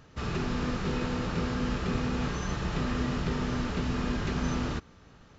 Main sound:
slide rail